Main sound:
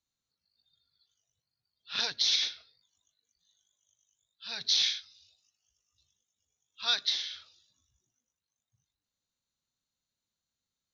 sneeze